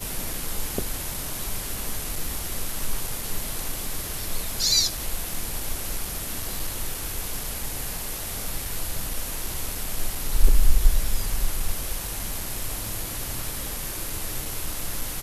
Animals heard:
Hawaii Amakihi